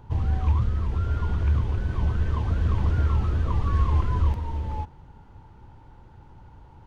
The sound of two units running emergency approaching